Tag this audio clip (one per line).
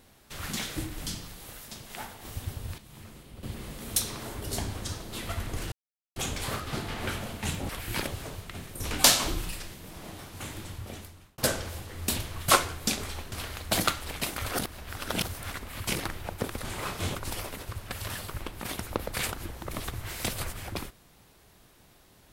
elevator
door
field-recording
closes
opens
interior